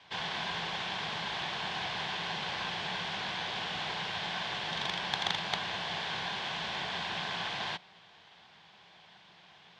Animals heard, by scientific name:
Barbitistes obtusus